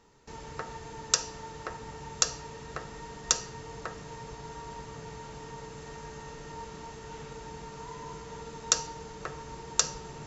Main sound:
valve